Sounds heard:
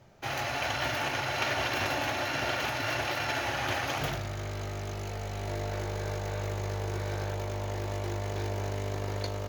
coffee machine